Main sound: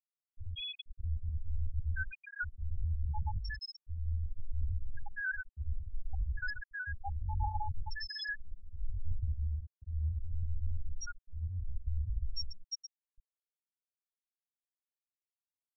mosquito